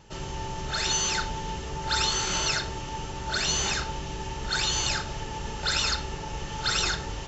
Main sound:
slide rail